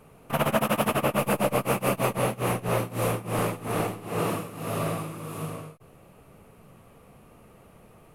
Sweep down - mod. 2
sweeper down sound heavy processed and layered
source file:
digital, experimental, freaky, fx, glitch, lo-fi, loud, noise, sound-design, sound-effect, strange, weird